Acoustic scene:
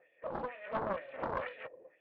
restaurant